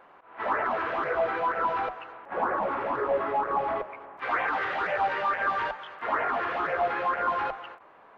Dãy Nốt
Create from buffalodread's "brighthrsk-music-chunk". 2020.06.06 12.35
Audacity:
Effect→Change Pitch...
- 1. Semitones (half-steps): 0.0
- 2. Semitones (half-steps): -3.0
- 3. Semitones (half-steps): 3.0
- 4. Semitones (half-steps): 1.0
Effect→Amplify...
- New Peak Amplitude (dB): 0.0
Use short Effect→Fade In for begin and Effect→Fade Out for end.